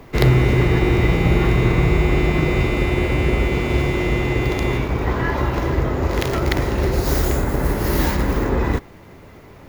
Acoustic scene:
residential area